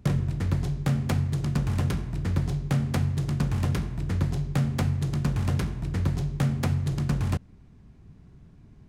african loop001 bpm130
african, loop, percussion